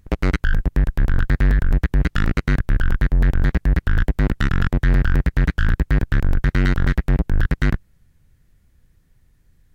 bass rumble tweaking 140bpm analog distortion
140bpm, analog, bass, distortion, rumble, tweaking